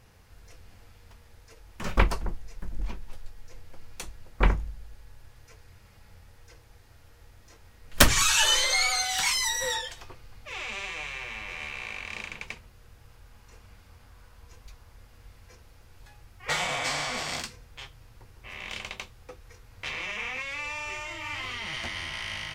creaky wooden door and handle w clock-loud
Recordings of the epic creaking sounds from my office door (and a variety of other sounds it can make). Great effects here for classic horror ambience or just foley for an old house.
This is a old-fashioned six-panel wooden door with a metal handle (not a knob). I installed it in about 2008 or so, and have never oiled the hinge, so it's got a pretty wicked creak now in 2013. I plan to put some WD-40 on it after this, but I wanted to record it first. The door handle has also gotten pretty cranky in the last couple of months, so it makes some pretty interesting sounds, too.
This recording has the sound of my office clock ticking in the background (forgot to turn it off). And the mic gain is set pretty high -- which is great for the creaking sounds, but clips on the door closing thumps.
Includes operating and rattling the door handle, several open and close cycles at different speeds, with or without actually closing the door.
click, clock, creak, door, handle, hinge, hinges, horror, latch, lock, mechanical, rattle, thump, tick, wooden-door